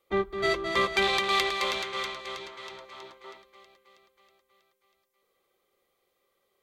Happy bouncey guitar audio logo (artxmpl-al-03) high
A unique sound processing technology was used to create this audio logo. It makes the sound more soulful, melodic and pleasant for the listener.
Put this text in the description/credits:
Note that audio quality is good only when downloaded.
artxmpl, audio-logo, transition